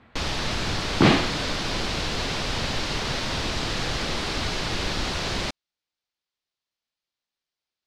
The sound of a distant shot being fired.